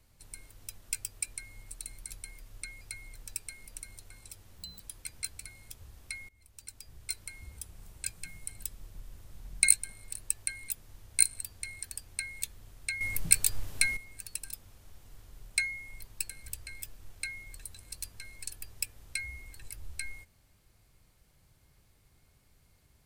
Fluorescent lamp is not working properly and flickering instead at the end of its life.
Recorded by Sony Xperia C5305.